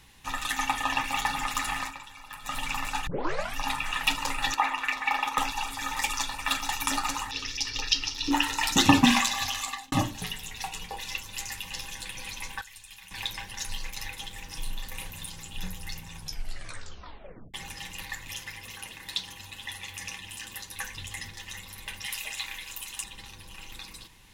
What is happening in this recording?
water gurgling in the bath overflow hole full circle
Water gurgling bath overflow hole. At first time water level is over overflow hole, then gurgling appear and when water level down - gurgling disappear.
gurgling, overflow-hole